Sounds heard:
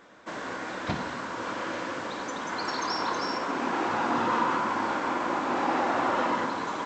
bird vocalization and bird call and bird song, bird, wild animals, animal